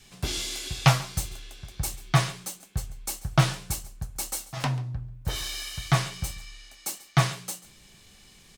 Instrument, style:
drum kit, rock